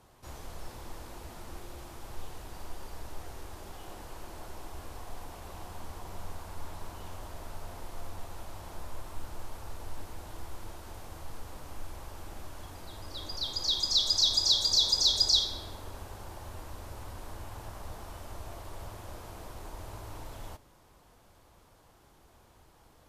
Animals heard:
Brown Creeper, Ovenbird